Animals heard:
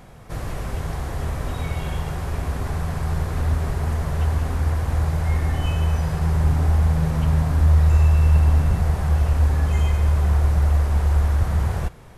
Wood Thrush